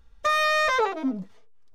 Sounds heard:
wind instrument and woodwind instrument, musical instrument, music